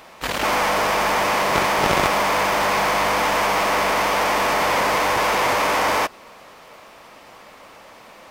Recordings made with my Zoom H2 and a Maplin Telephone Coil Pick-Up around 2008-2009. Some recorded at home and some at Stansted Airport.
telephone, electro, magnetic, field-recording, coil